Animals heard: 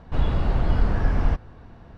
Hermit Thrush, Northern Parula, Red-winged Blackbird